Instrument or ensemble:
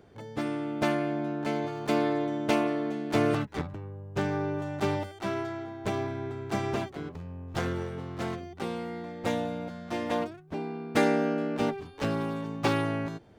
acoustic guitar